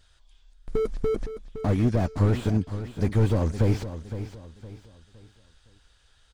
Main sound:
laughter